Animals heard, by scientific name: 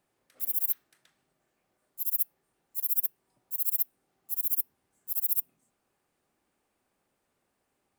Platycleis intermedia